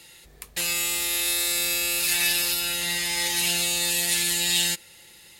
Person shaving face with electric razor, turn on, hum, buzz, turn off